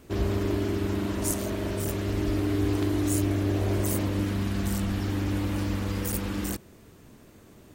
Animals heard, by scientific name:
Chorthippus brunneus